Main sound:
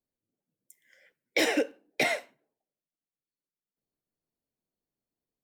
cough